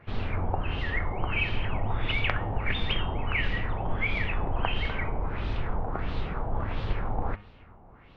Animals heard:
Rose-breasted Grosbeak